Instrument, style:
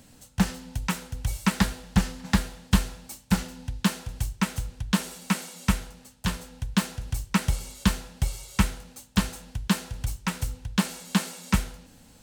drum kit, neworleans